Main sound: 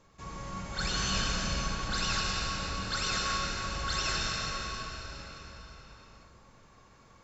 slide rail